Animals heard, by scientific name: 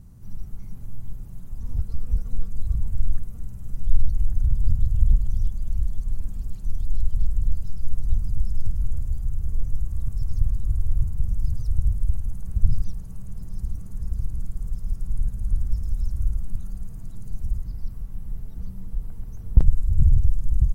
Omocestus viridulus